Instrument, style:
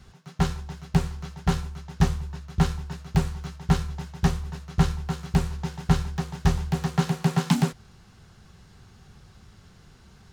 drum kit, rock